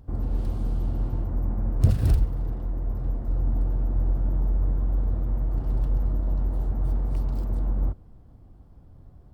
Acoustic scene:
car